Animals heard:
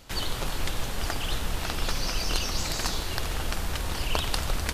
Chestnut-sided Warbler, Red-eyed Vireo